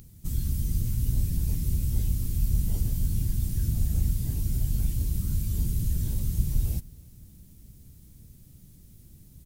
My spaceship interior with far noise like aliens speaking (?)
Created with Audacity.
space, spaceship